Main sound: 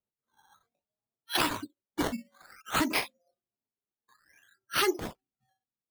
sneeze